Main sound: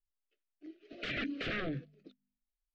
throat clearing